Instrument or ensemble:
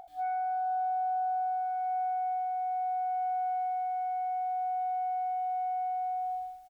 clarinet in bb